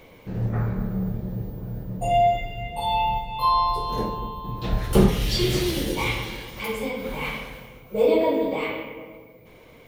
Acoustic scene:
elevator